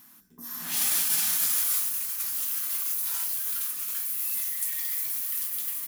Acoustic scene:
restroom